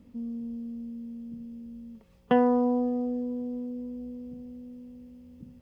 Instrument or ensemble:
electric guitar